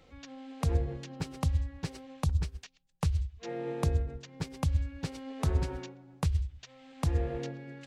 I composed this in Garage Band for a NYC theater productiion.